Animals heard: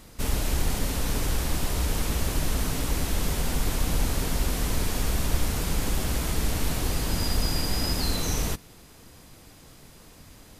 Black-throated Green Warbler